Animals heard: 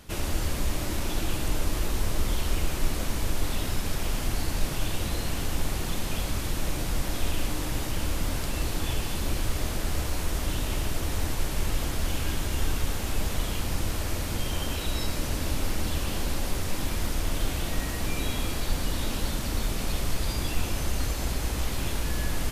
Eastern Wood pewee, Hermit Thrush, Red-eyed Vireo